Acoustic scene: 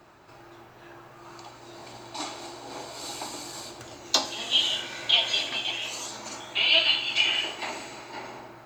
elevator